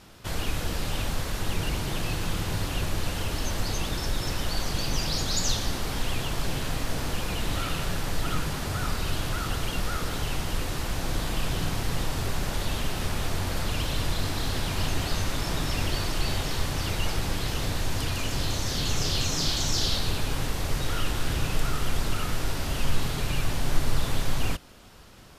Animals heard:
American Crow, Chestnut-sided Warbler, Indigo Bunting, Mourning Warbler, Ovenbird, Red-eyed Vireo